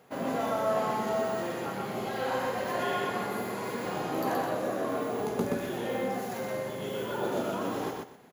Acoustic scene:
cafe